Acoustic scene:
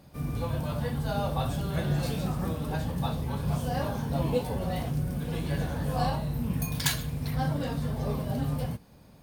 crowded indoor